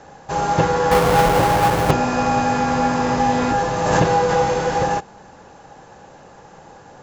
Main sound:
slide rail